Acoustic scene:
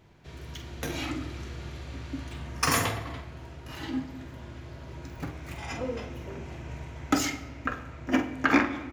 kitchen